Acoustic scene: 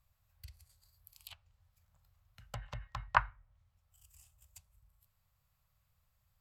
kitchen